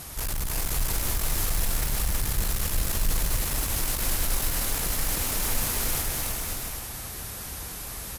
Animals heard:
Hawaii Amakihi